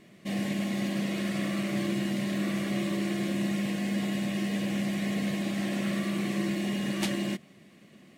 Fan Sound
A fan in a bathroom dont know what you could use this for
fan, just